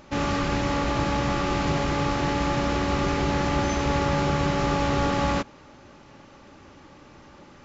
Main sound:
fan